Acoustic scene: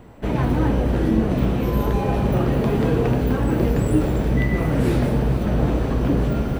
crowded indoor